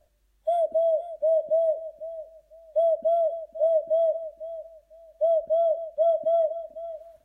llamada vanessa v1
cell, message, call, ring, cellphone, phone, UEM, alert, mobile